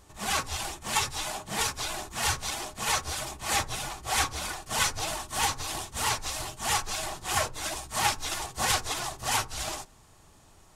Wood saw cutting wood